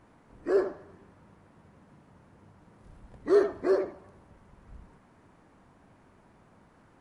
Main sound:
dog bark